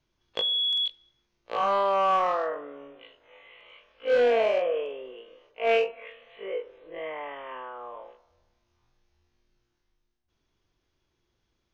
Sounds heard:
alarm